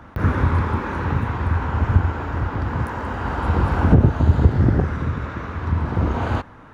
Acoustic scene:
street